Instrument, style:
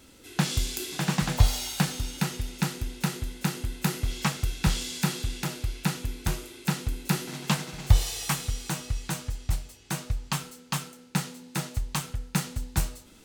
drum kit, soul